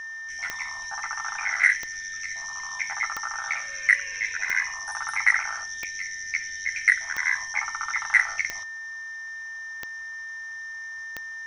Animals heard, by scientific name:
Phyllomedusa sauvagii, Physalaemus albonotatus, Pithecopus azureus